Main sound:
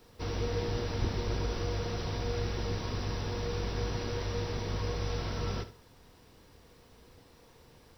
fan